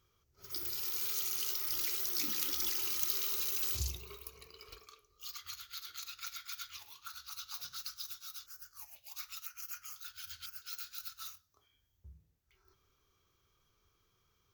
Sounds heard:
running water